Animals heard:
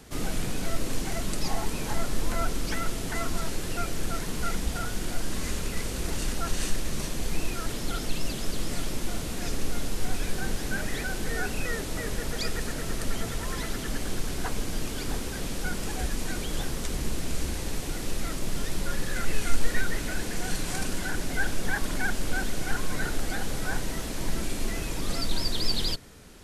Erckel's Francolin, Hawaii Amakihi